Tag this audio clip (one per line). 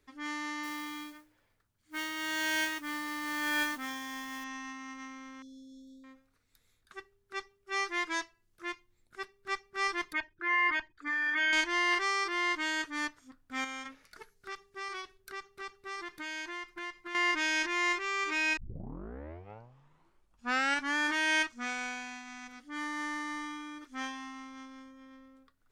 melodica
percussional
handheld